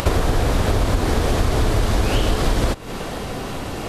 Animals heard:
Great Crested Flycatcher